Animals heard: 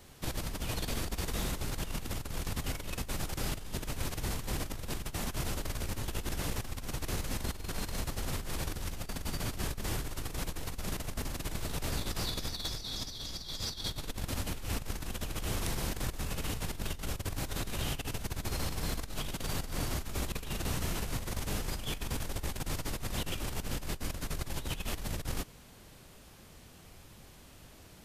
Black-throated Green Warbler, Ovenbird, Red-eyed Vireo